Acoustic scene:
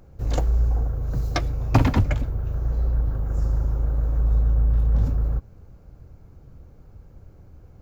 car